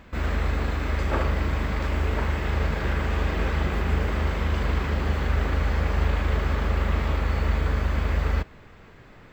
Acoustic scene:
residential area